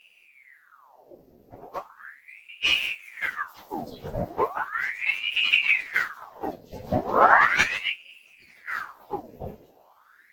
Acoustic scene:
kitchen